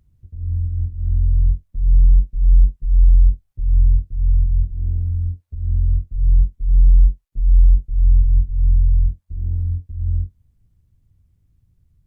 Part of 7 sounds from Corona sound pack 01\2022. All sounds created using Novation Bass Station II, Roland System 1 and TC Electronics pedal chain.
Unfinished project that I don't have time for now, maybe someone else can love them, put them together with some sweet drums and cool fills, and most of all have a good time making music. <3